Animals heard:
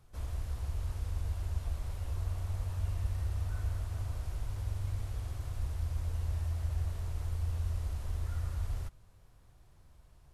American Crow